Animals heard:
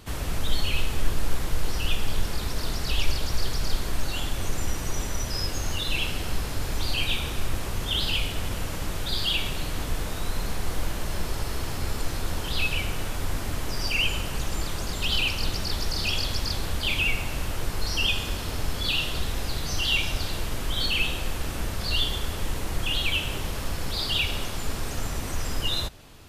Black-throated Green Warbler, Blackburnian Warbler, Eastern Wood pewee, Ovenbird, Pine Warbler, Red-eyed Vireo